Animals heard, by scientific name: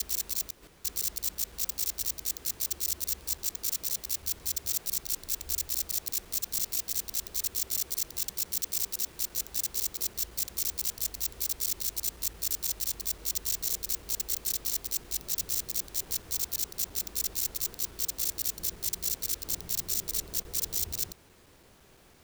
Rhacocleis baccettii